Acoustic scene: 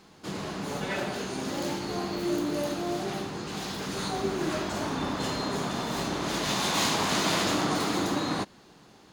restaurant